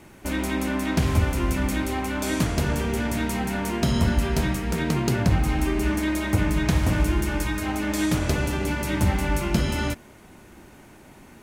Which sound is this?
Epoch of War 9 by RAME - War Victory Fight Music Loop
Epoch of War is a war theme looping sound with triumphant and cinematic feel to it. There are a few variations, available as Epoch of War 1, Epoch of War 2, and so on, each with increasing intensity and feel to it.
I hope you enjoy this and find it useful.